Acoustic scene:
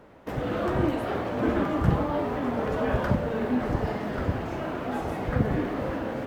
crowded indoor